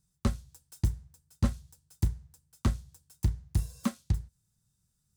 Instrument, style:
drum kit, rock